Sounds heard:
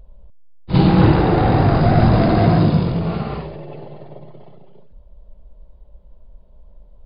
wild animals, animal